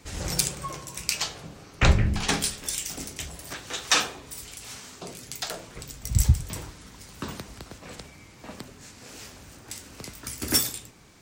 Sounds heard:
door open close, footsteps, keychain